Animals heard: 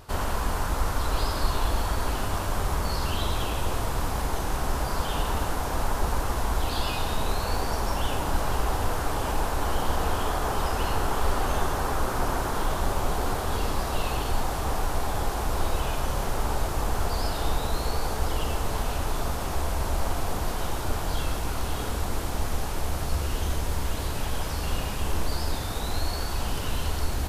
Black-throated Green Warbler, Eastern Wood pewee, Red-eyed Vireo, Scarlet Tanager